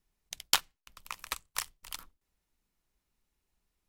Breaking celery to emulate a sound similar to a bone snapping/breaking.